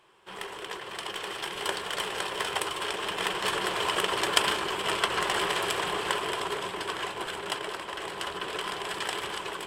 Rain Hitting Window [1]
Rain hitting the window.
(I’m a student and would love to upgrade my audio gear, so if you like/download any of my audio then that would be greatly appreciated! No worries if not).
Looking for more audio?
field-recording, weather, nature, rain, rain-hitting-window, pouring-rain